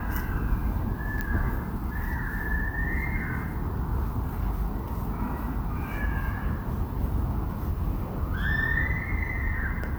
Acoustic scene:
residential area